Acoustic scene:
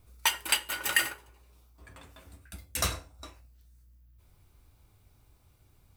kitchen